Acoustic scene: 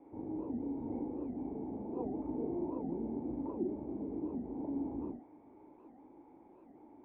subway station